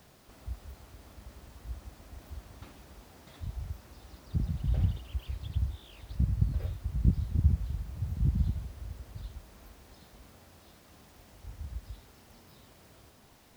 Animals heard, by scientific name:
Isophya pyrenaea